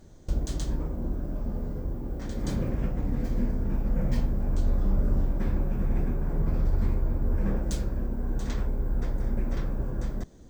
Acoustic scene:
elevator